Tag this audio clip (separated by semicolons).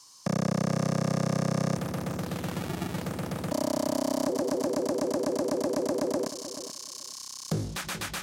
droid; artificial; error; cyborg; machine; game; drum; command; art; system; space; rgb; experiment; robotic; console; spaceship; bit; virus; robot; computer; failure; android; Glitch; databending